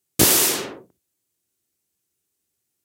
Poly800 Noize Explosion
Self created patch on my Korg Poly 800 MKI (inversed keys, as if that would matter ;))